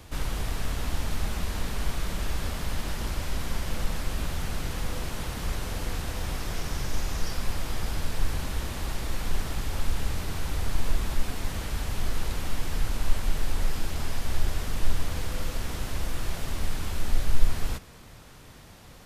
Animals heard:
Northern Parula